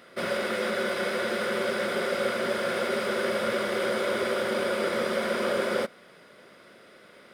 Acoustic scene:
kitchen